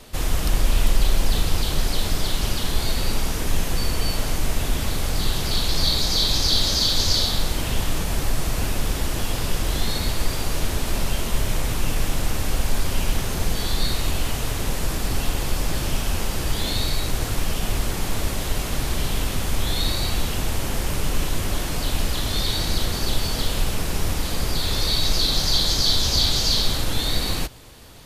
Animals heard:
Black-throated Green Warbler, Hermit Thrush, Ovenbird